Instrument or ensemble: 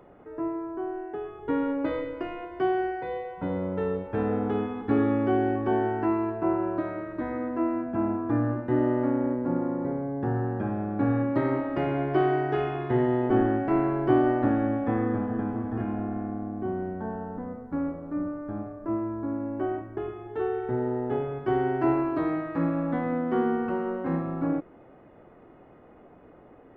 solo piano